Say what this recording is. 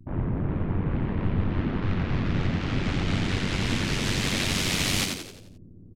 Long stereo panned riser (fade in) effect.